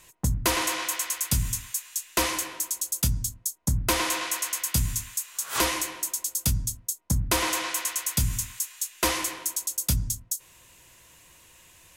Dubstep beat #3 (140 BPM)
Beat created with Logic 9 on Mac. Using VST(s) and Logic effects. Hats and snares are from EZ Drummer and Logic instruments. Mixed and mastered on the same software with Ozone 4.
Hi, i'm an amateur Dubstep producer,
Please come and check my tracks, give feedback if you want. And if you use one of my loops please give me some credit. Everything is free, and will always be. So if you play the game i'll create more and more :). Here is a beat i created ! Enjoy <3
Love
140, drum, dubstep, free, loop, royalty